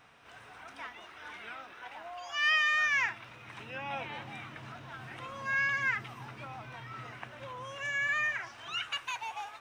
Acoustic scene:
park